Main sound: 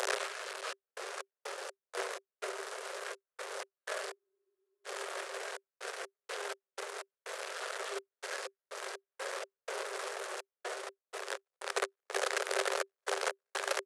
mosquito